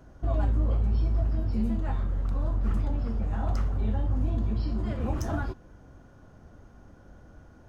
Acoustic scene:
bus